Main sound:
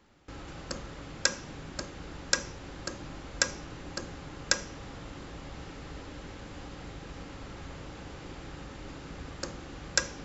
valve